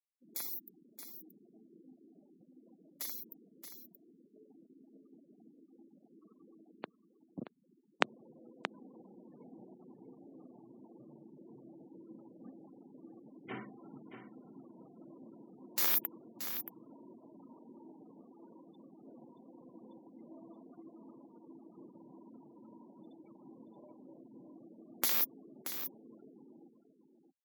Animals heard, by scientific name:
Isophya modestior